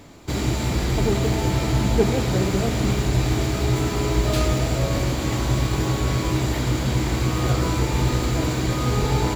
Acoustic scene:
cafe